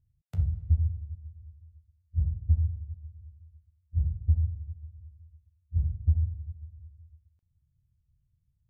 This pack of 'Monster' noises, are just a few recordings of me, which have lowered the pitch by about an octave (a B5 I think it was), and then have processed it with a few effects to give it slightly nicer sound.